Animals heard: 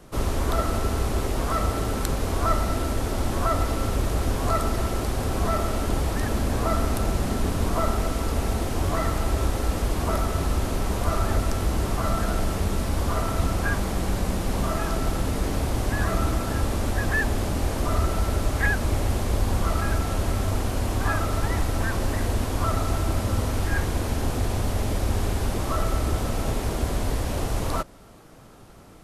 Canada Goose, Snow Goose